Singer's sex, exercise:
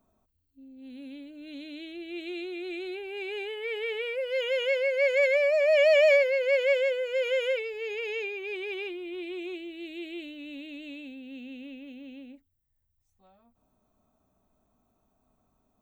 female, scales